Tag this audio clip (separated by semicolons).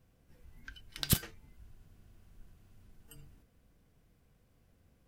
free; metal